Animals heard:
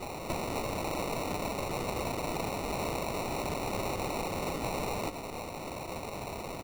Blue-headed Vireo